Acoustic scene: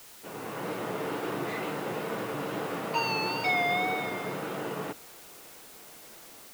elevator